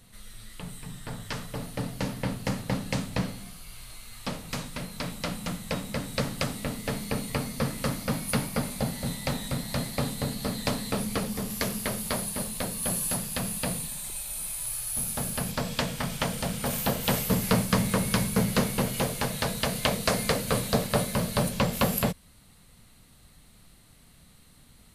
Bootje bikken 1
Two friends are removing the rust from an iron boat with a hammer and a kind of sanding machine. I'm approaching them with my Edirol R-09 recording the noise they make.
nature, field-recording, noise, tools, machine, percussive, work